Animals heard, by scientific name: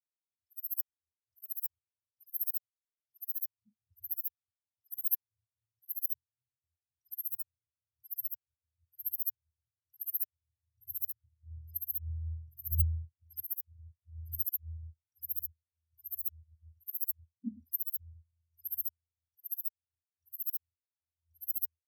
Platycleis grisea